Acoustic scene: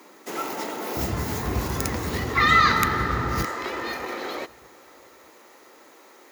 residential area